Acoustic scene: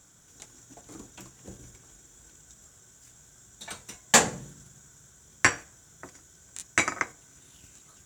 kitchen